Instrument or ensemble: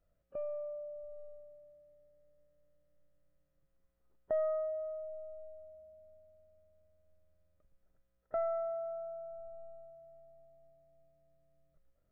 electric guitar